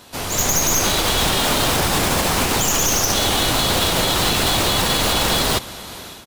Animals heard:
Black-capped Chickadee